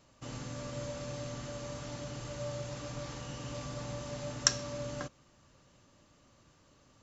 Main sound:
valve